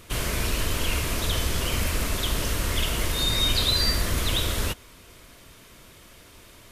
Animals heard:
Black-headed Grosbeak, Hermit Thrush